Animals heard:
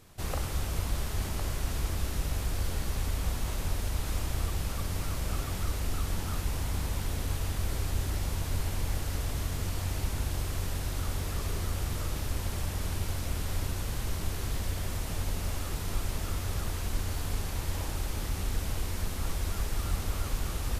American Crow